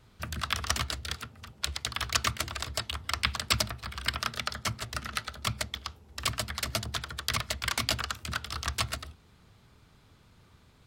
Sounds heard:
keyboard typing